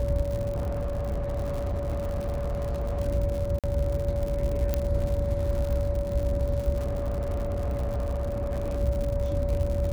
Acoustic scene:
bus